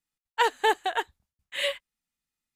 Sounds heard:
chuckle and chortle, laughter, human voice